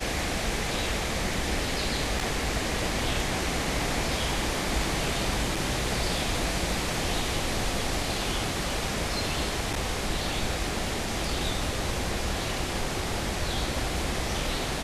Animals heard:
Red-eyed Vireo